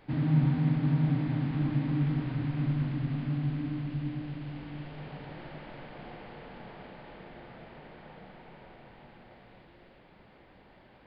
Sound made from samples of a chicken.
synthetic-atmospheres, ominous, experimental, atmosphere, sad, scary, roar